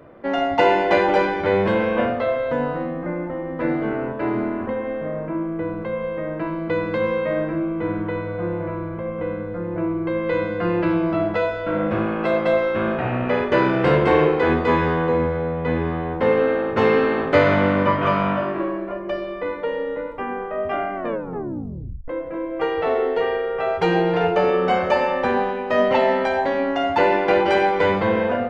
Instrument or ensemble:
solo piano